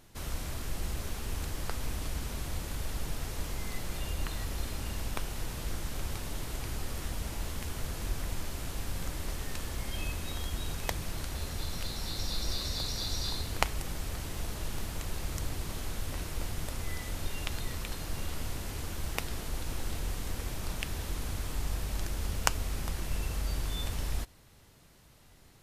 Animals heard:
Hermit Thrush, Ovenbird